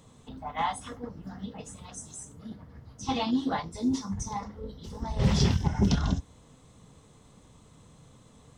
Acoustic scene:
bus